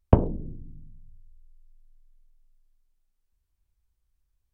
Shaman Hand Frame Drum 18 02
Shaman Hand Frame Drum
Studio Recording
Rode NT1000
AKG C1000s
Clock Audio C 009E-RF Boundary Microphone
Reaper DAW